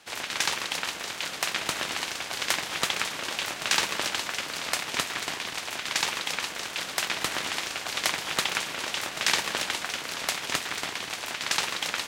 This really starts to sound not like rain at all. you here the sharp transients of the original file very prominent in here, but i like it anyway and think this sounds interesting. maybe with (a lot) imagination this could be rain hitting some hard ground like stone or plastic or something.
It´s basically a short loop of the original file with some effects and equing. You can loop this easily without having unwanted noise or anything if it might be too short.